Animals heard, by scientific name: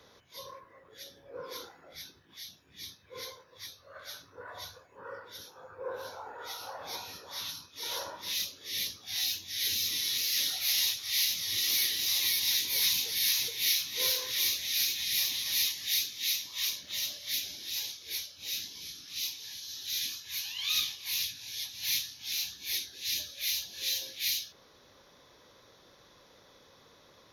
Dorisiana noriegai